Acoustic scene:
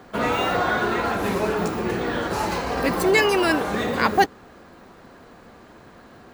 crowded indoor